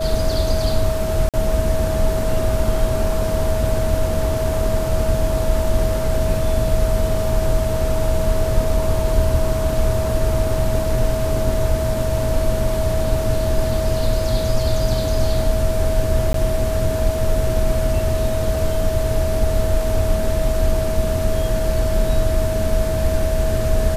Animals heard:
Hermit Thrush, Ovenbird